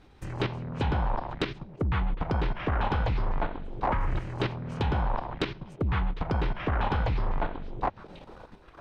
Massive Loop -39
An experimental loop with a melodic bass touch created with Massive within Reaktor from Native Instruments. Mastered with several plugins within Wavelab.
drumloop, minimal, loop, experimental, 120bpm